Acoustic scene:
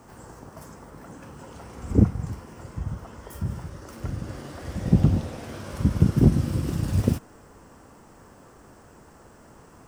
residential area